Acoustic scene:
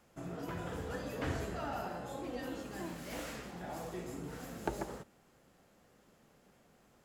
cafe